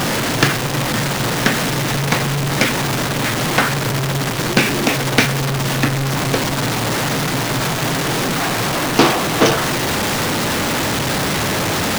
Sonido de golpes.